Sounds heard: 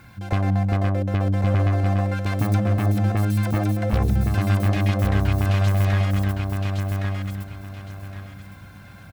keyboard (musical), musical instrument, music